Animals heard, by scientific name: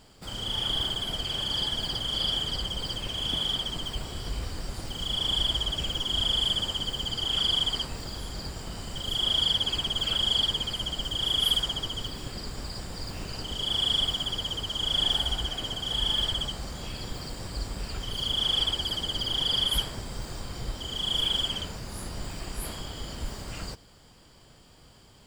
Teleogryllus mitratus